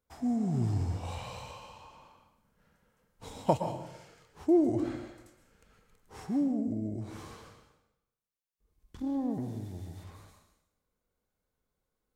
AS076768 Relief
voice of user AS076768
cheer, wordless, consolation, male, human, solace, relief, voice, comfort, vocal, man